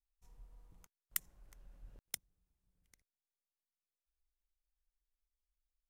Lighter Click
A Lighter Klicking, Recorded on a Zoom H2 Mildly Compressed and EQed.